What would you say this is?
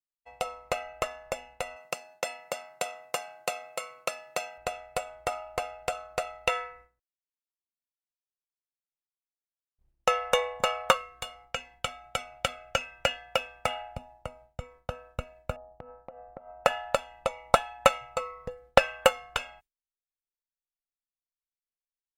Rythmic Metal Drum
Aluminum container tapped by a finger and recorded by a Blue Yeti